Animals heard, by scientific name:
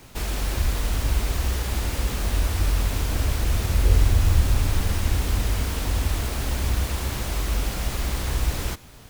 Poecilimon thoracicus